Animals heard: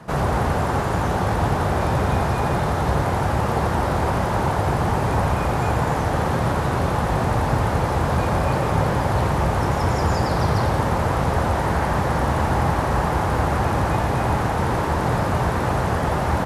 unidentified bird